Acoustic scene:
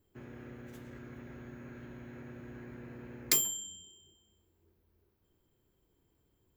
kitchen